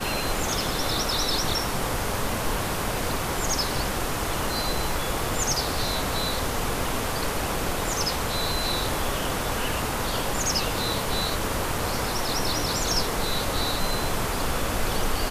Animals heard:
Dusky Flycatcher, MacGillivray's Warbler, Mountain Chickadee, Western Tanager